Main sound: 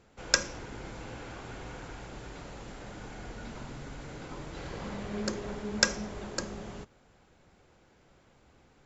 valve